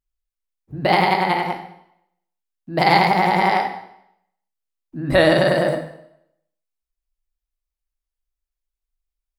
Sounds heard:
animal, human voice